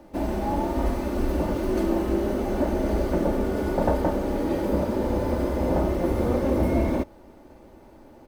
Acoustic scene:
subway